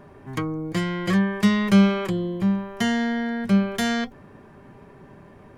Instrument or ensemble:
acoustic guitar